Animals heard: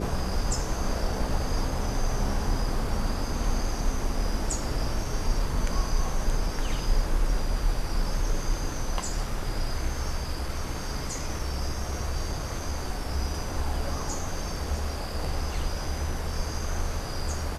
Rufous-capped Warbler